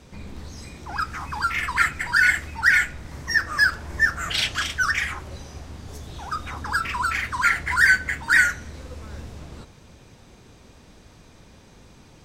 Calls from a pair of White-crested Laughing Thrushes. Recorded with a Zoom H2.